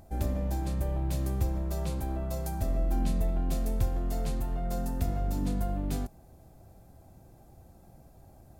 An African style beat made in Ableton using a delayed piano, pads and drums.
100bpm, beat, drums, piano, rhytmic, sequence